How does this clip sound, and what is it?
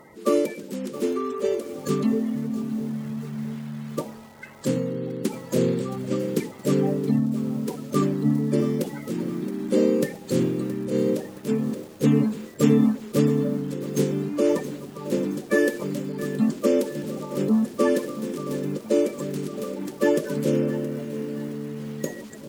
My aCoustic funk
Uneek guitar experiments created by Andrew thackray
Guitar, strings